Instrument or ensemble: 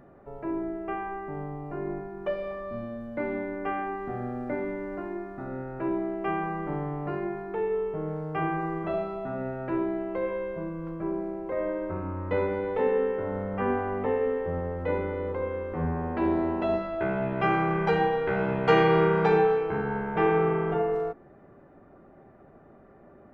solo piano